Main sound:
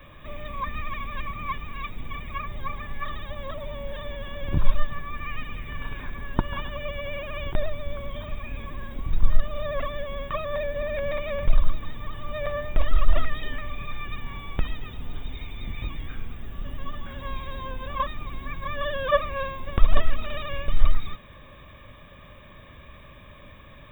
mosquito